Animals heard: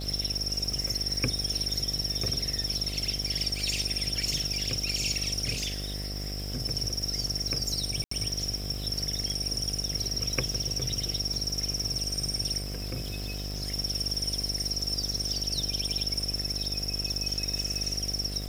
Sulphur-breasted Bushshrike, White-browed Sparrow-Weaver